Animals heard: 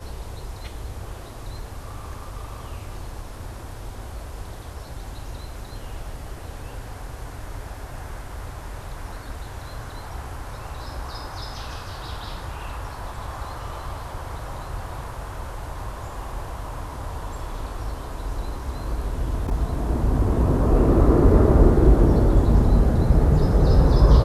American Goldfinch, Common Grackle, Great Crested Flycatcher, Northern Waterthrush, unidentified bird